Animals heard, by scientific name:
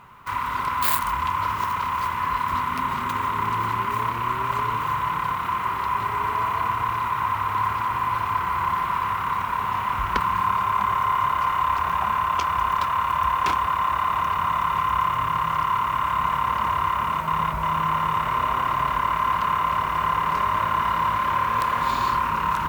Cystosoma saundersii